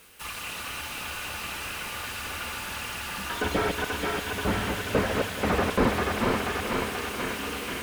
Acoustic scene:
kitchen